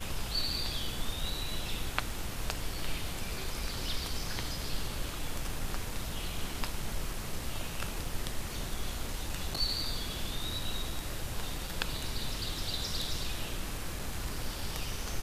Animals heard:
Black-throated Blue Warbler, Eastern Wood pewee, Ovenbird, Red-eyed Vireo